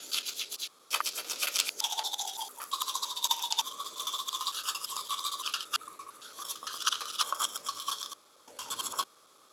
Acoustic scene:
restroom